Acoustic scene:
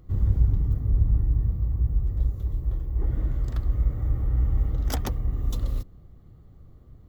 car